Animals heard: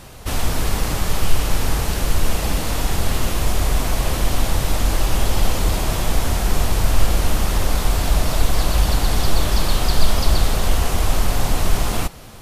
Ovenbird